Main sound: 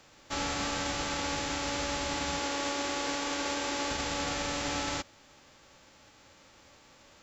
fan